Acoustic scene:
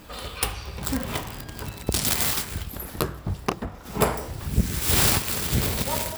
elevator